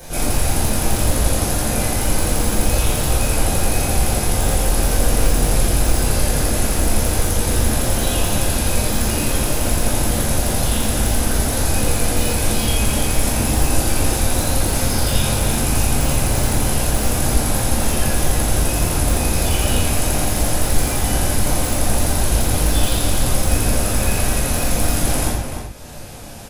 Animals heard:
Red-eyed Vireo